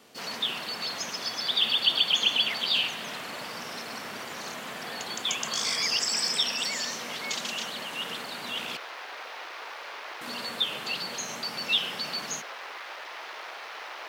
20130418 morning.forest.03
Morning spring ambiance in an open woodland area near the 7m high menhir at Povoa e Meadas (Castelo de Vide, Alentejo, Portugal). Lots of birds (Great Tit, Hoopoe, Corn Bunting). Audiotechnica BP4025, Shure FP24 preamp, PCM-M10 recorder.
spring, Portugal